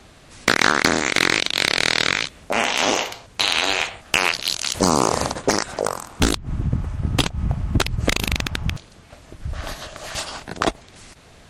musical farts
If I could only hit the high notes!